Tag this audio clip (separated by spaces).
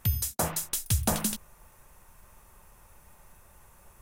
breakbeat dnb drum-loop drums jungle